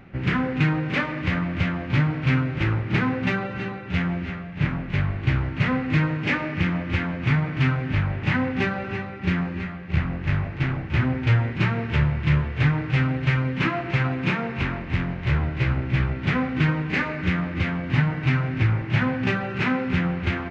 Part 4 of 5. 90-bpm supersaw arp.
Nothing special, just a bit of fill to sit between the low drone and flute / strings loops.
This segment is chopped from the middle part of 3 sections in order to carry over the stereo reverb tail into the start of the sequence. This part abruptly ends with no reverb tail 'cause it's meant to immediately flip back to the start to be repeated ad nauseum.
Created in FLStudio 11.04 with 3x oscilator VSTi, tap delay and a touch of reverb.